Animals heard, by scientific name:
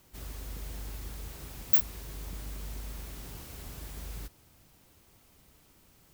Poecilimon zimmeri